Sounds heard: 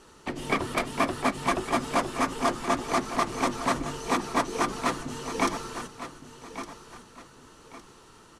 printer, mechanisms